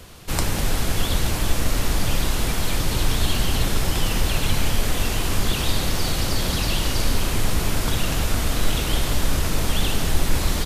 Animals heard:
Ovenbird, Red-eyed Vireo